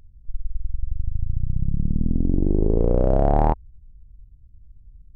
Riser made with Massive in Reaper. Eight bars long.